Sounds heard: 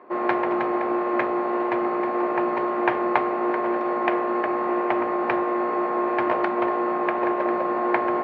coffee machine, keyboard typing